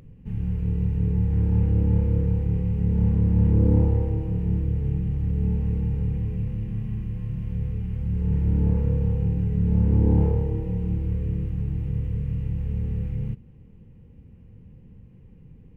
Made with an analog Doepfer modular synth, loudspeakers on top of two resonating barrels with contact microphones. Sound was originally 4-Channel.